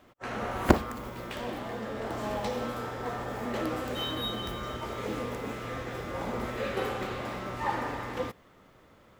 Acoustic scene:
subway station